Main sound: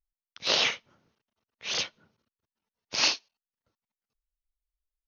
sniff